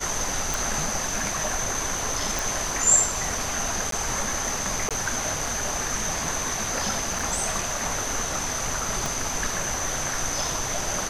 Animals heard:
Buff-throated Saltator